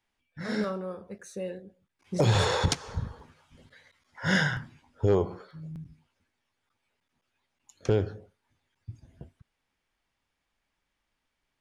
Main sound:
sigh